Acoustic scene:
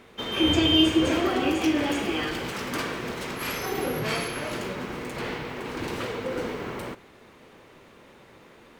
subway station